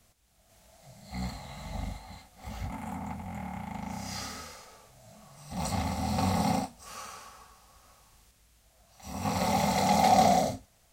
snoring sounds 2
a man who snores so the whole house shakes
bedroom, disturbance, human, man, men-snoring, noise, sleep, sleeping, snore, snoring-sounds